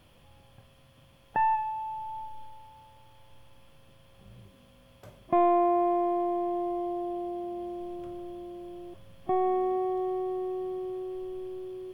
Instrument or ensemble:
electric guitar